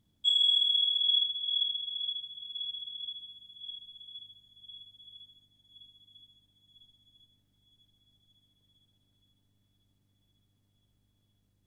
Tibetan bell bought from Horniman Museum, London and recorded in my garage, Forest Hill, London or was it the loft? ice resonance